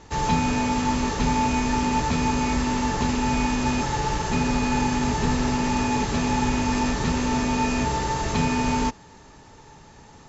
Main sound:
slide rail